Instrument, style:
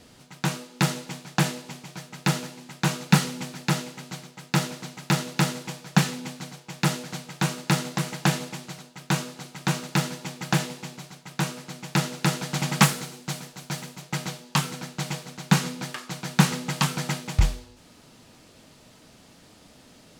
drum kit, rock